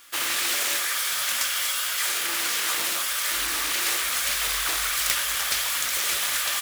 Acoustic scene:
restroom